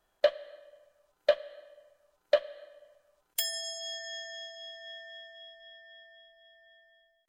Ikkyu san
Ikkyu_san is the Japanese old animation, and Ikkyu is a name of the boy-hero.
He is a Buddhism child priest.
This sound is not the original sound.I created it.
animation, movie, game, film, cartoon, video